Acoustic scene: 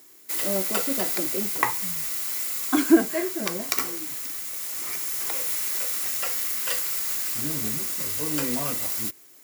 restaurant